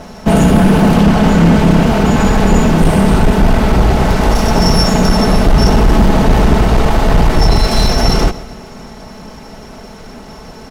nakano station kitaguchi mae 120stereo
Plaza in front of a typical crowded Tokyo Station. I recorded this in the evening in front of Nakano Station's North Exit (in front of Nakano Broadway). Trains come and go and lots of people come in go for shopping and partying. I used a stereo pair of mics at 120 degrees.
night, train-station, japan, public-transportation